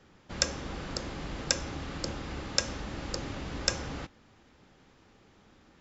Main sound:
valve